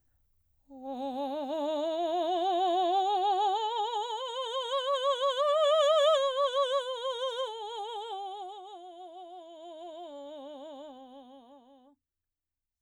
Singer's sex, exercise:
female, scales